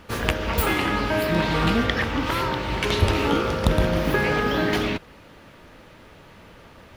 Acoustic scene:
park